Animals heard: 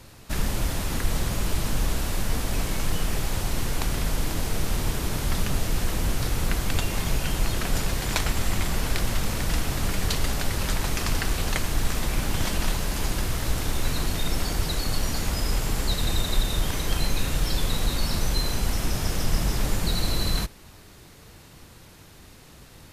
Golden-crowned Kinglet, Swainson's Thrush, Winter Wren